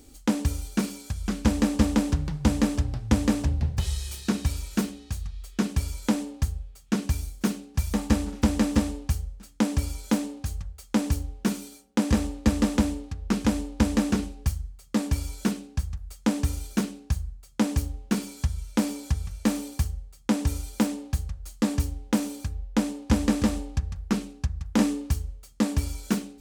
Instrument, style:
drum kit, afrobeat